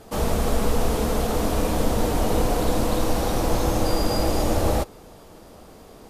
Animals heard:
Black-throated Green Warbler, Ovenbird